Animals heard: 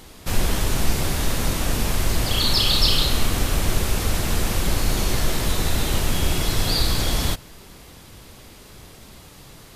Eastern Wood pewee, Mourning Warbler, White-throated Sparrow